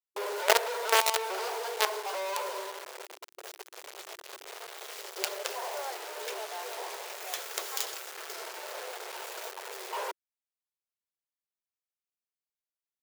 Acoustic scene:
subway station